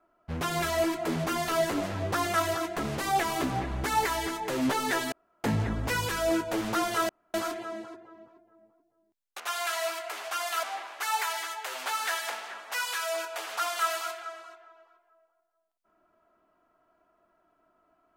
I just took one of Keygenerator's sounds and messed around with the effects.
The first one is the original.